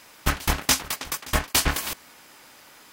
A processed analog drum loop made with white noise
140 bpm